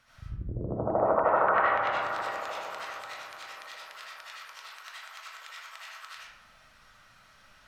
synth weird 1
just an analog synth at work
synth, sample, analog